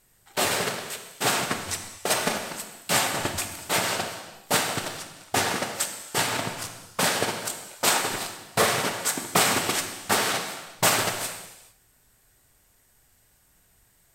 Snow walk
Walking in snow. Recorded with zoom h4npro and Rode video micro. Hope you can use it.
foot, footstep, footsteps, freeze, snow, step, steps, walk, walking